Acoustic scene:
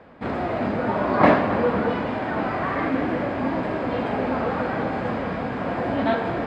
crowded indoor